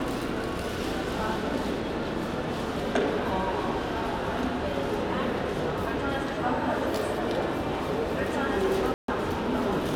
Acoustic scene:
crowded indoor